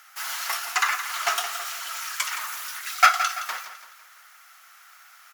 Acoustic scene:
kitchen